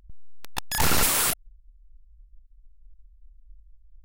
Raw import of a non-audio binary file made with Audacity in Ubuntu Studio
extreme, digital, electronic, loud, file, distortion, glitch, harsh, random, raw, data, computer, glitchy, glitches, noise, binary